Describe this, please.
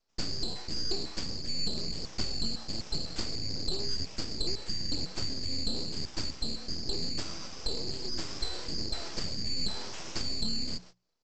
Proof of concept that a musical loop with lots of instruments can still be processed into something very different and usable in a different musical context.
Used luckylittleraven's loop:
Applied a "fake sequenced filter" - I really just manually chopped up the loop in Ableton Live and split the slices through 3 channels. MAin channel with an autofilter (bandpass filter with LFO controlled frequency)+ 2 secondary slices where I sent only a few slices. The secondary channels are panned left and right and have only a static 3 band EQ with bass and trebble cut out and different settings for centre frequency.
I grouped these channels and on top I applied an EQ to cut out the bassdrum ~50-60Hz and a flanger.
Separate channel with a basic drum pattern.
Aux channels with ping-pong delay and reverb for a bit of space.